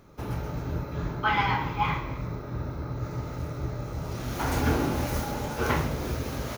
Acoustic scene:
elevator